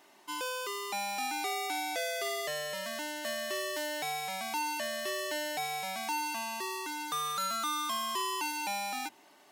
La Cucaracha Digital II Chime song 2.
cream, chime, Ice